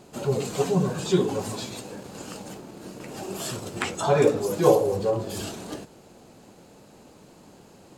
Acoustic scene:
elevator